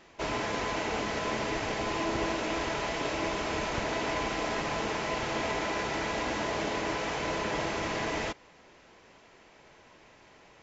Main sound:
fan